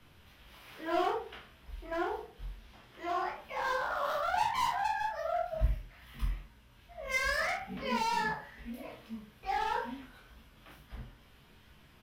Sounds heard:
child speech and kid speaking, crying and sobbing, human voice, speech